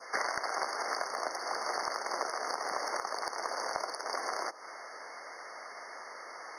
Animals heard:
Brown Creeper, Great Crested Flycatcher